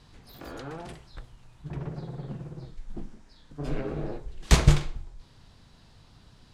ns doorOutside
A creaky front door - recorded from the outside
outside, door